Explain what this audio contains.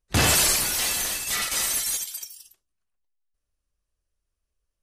Sound of breaking window glass.
glass, breaking, window